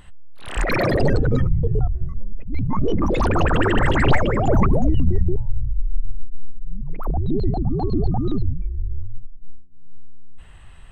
Crystal underwater
I like those deep clear sounds.
underwater, deep, crystal